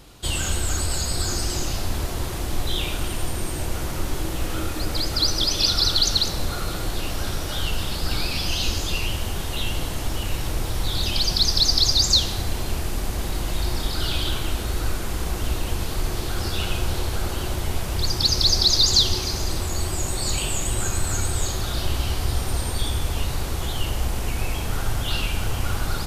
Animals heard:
American Crow, Black-and-white Warbler, Black-throated Blue Warbler, Chestnut-sided Warbler, Eastern Wood pewee, Golden-crowned Kinglet, Mourning Warbler, Ovenbird, Red-eyed Vireo, Scarlet Tanager